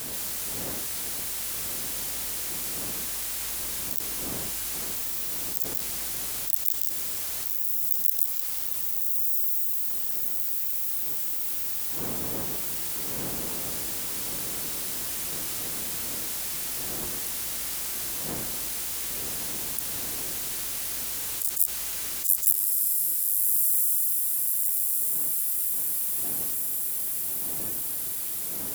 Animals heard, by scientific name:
Chorthippus vagans